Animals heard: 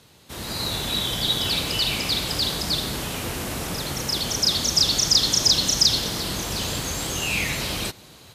Black-and-white Warbler, Ovenbird, Red-eyed Vireo, Veery